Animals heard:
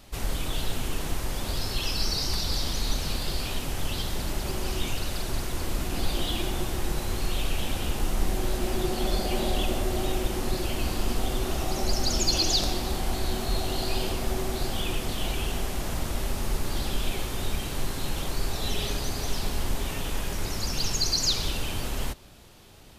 Black-throated Blue Warbler, Chestnut-sided Warbler, Eastern Wood pewee, Red-eyed Vireo